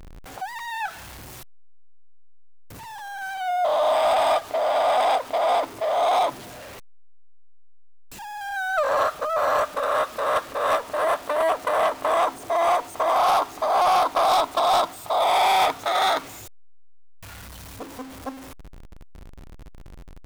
190208 chicken hen
My mother-in-law's hen is going to lay an egg....
Hen, Chick, Chicken